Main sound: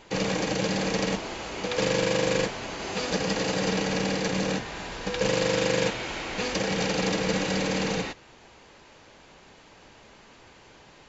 slide rail